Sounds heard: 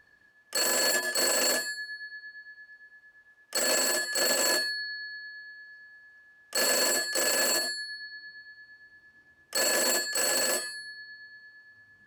telephone, alarm